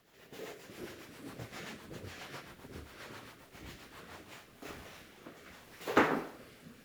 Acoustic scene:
restroom